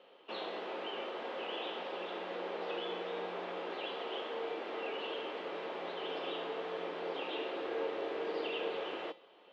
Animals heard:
Red-eyed Vireo